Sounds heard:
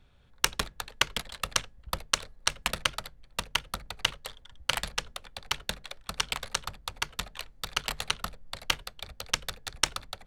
typing, domestic sounds and home sounds